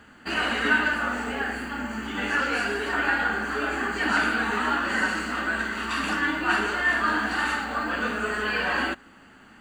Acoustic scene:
crowded indoor